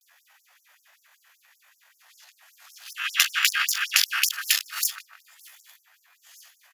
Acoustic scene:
kitchen